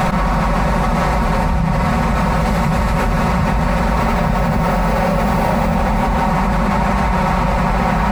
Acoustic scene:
street